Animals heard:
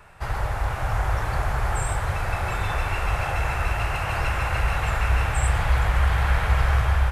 Northern Flicker, Ovenbird, Song Sparrow